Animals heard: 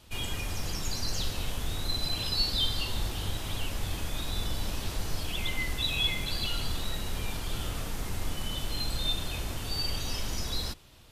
Chestnut-sided Warbler, Eastern Wood pewee, Hermit Thrush, Red-eyed Vireo